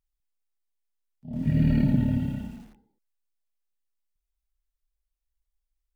A lion growl (not real of course, but it sounds real!).
If you enjoyed the sound, please STAR, COMMENT, SPREAD THE WORD!🗣 It really helps!